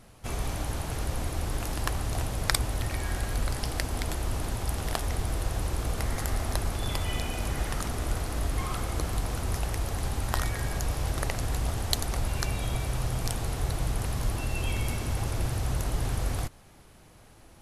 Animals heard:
Red-bellied Woodpecker, Wood Thrush